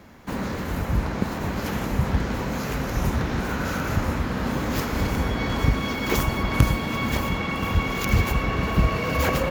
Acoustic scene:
subway station